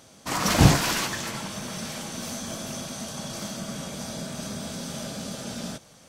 Peeing into the toilet bowl.
and in the included documentation (e.g. video text description with clickable links, website of video games, etc.).
urination, urinating